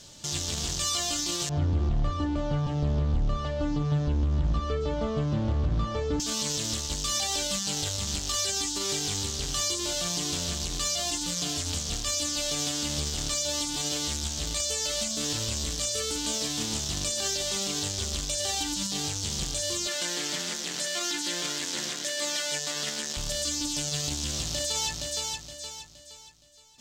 Old Computer Music #55
synth with arpeggio notes. electronic music loop.
A32
arpeggio, electric, electronic, loop, music, retro, sound, synth, vintage